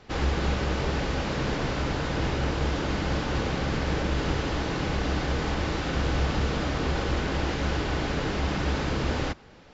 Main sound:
fan